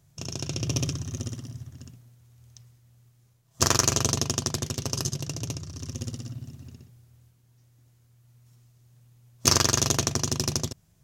door stopper twang
Recording of repeatedly flicking a metal spring door stopper attached to a wall.